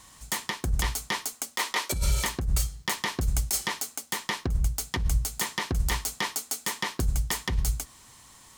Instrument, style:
drum kit, afrobeat